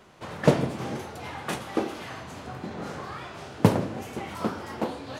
Skeeball played at the Silver Ball Museum, Asbury Park, New Jersey, Jersey Shore, USA
Sony PCM-D50